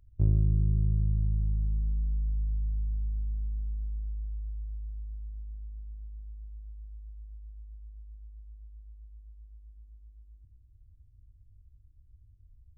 This is an old Fender P-Bass, with old strings, played through a Fender '65 Sidekick amp. The signal was taken from the amp's line-out into the Zoom H4. Samples were trimmed with Spark XL. Each filename includes the proper root note for the sample so that you can use these sounds easily in your favorite sample player.
string, sidekick